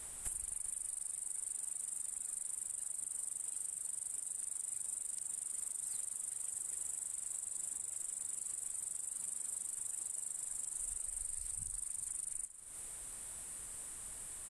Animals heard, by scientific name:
Okanagana bella